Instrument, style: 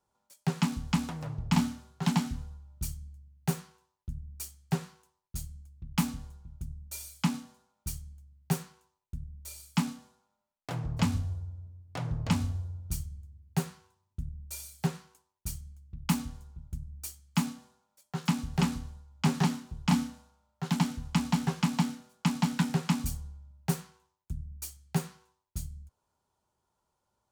drum kit, funk